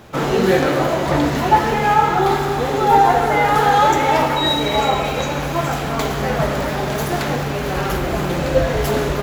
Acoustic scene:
subway station